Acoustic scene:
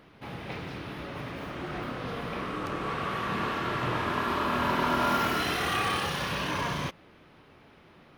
residential area